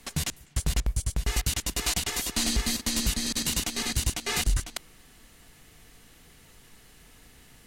Ancient Kid 3
glitch, idm, break, drums